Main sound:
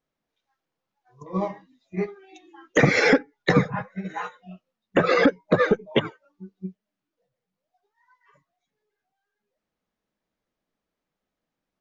cough